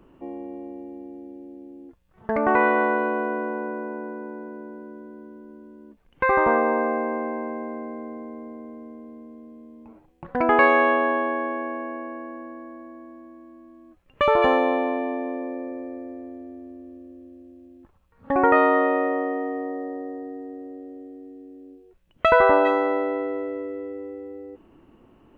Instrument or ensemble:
electric guitar